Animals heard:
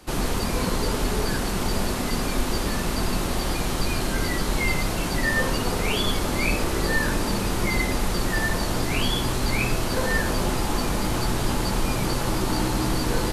Yellow-backed Oriole